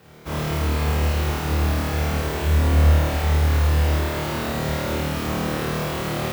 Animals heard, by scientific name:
Poecilimon antalyaensis